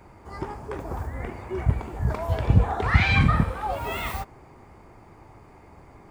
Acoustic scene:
park